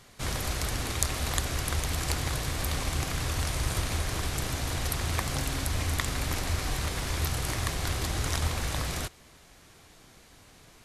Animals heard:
Cedar Waxwing